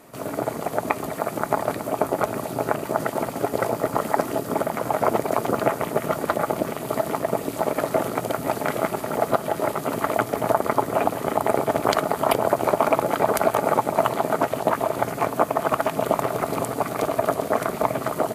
Pot of Water Boiling
the sound of noodles boiling in a pot
boiling, cooking, pot